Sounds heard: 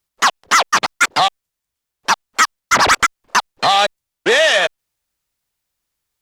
scratching (performance technique), musical instrument, music